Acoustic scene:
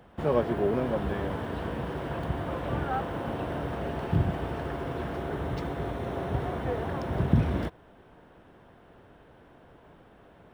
street